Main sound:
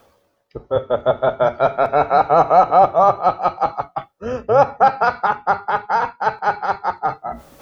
laughter